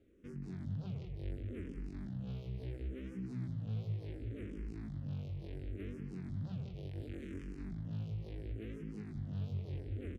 Just a little wobbly bass I came up with for Drum and Bass style of music at 170 BPM